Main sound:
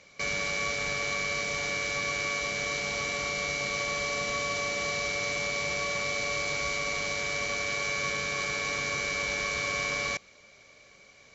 pump